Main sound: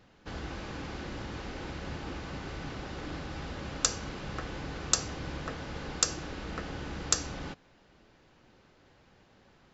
valve